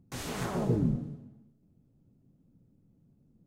Noise Shutdown
A shutdown sound effect I made for a game that includes noise in it. Can be used for computers, radios, comms, etc. shutting down.
computer, digital, effect, electronic, game, machine, noise, sci-fi, shutdown, sound-design, sounddesign, soundeffect, synth, weird